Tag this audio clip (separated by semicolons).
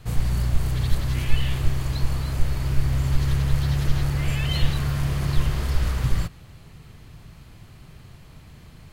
Balkan; birds; children; crickets; Field-recording; Humans; Serbia